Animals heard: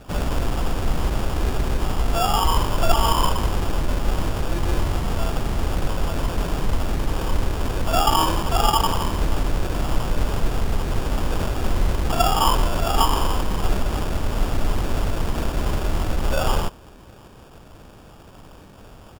Black-and-white Warbler, Black-capped Chickadee, Blue Jay